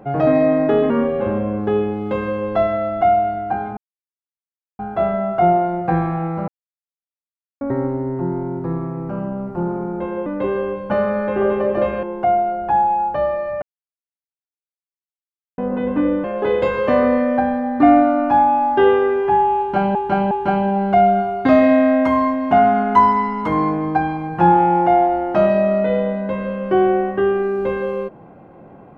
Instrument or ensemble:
solo piano